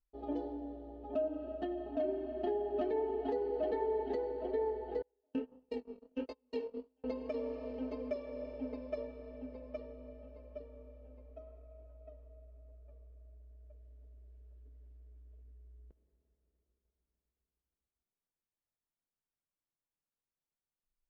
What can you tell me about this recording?
Ukulele with a boss chorus and delay pedal. Reverb added, as well as Time shift in the right channel to add stereo effect
delay, processed, ukulele